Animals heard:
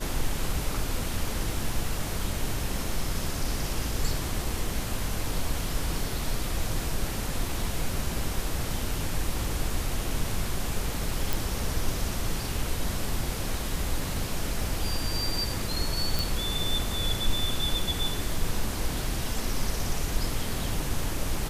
Northern Parula, White-throated Sparrow